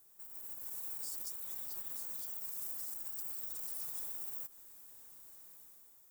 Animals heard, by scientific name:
Conocephalus fuscus